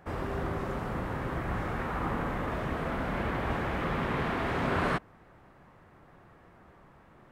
morning street noises at Dnipropetrovs'k
city, street-noise, morning, street, traffic